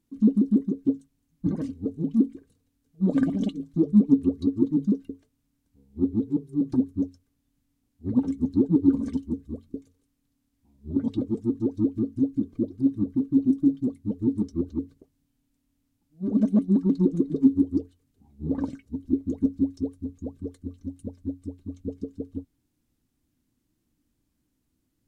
fish speaking to diver
Very big fish tries to present himself to human diver. No answer from human.
office, ships, jobs, mystery, home, fantasy